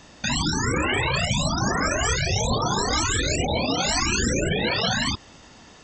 Coagula Science! 6 - Charging Bubbles
Synthetic sound.
Made in Coagula.